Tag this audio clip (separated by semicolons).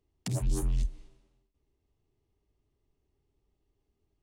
Bass; Dance; Drop; Dubstep; Electronic; Reese